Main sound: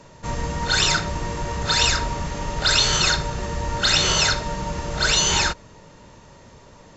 slide rail